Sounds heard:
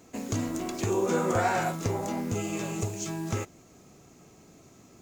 acoustic guitar, human voice, guitar, plucked string instrument, musical instrument, music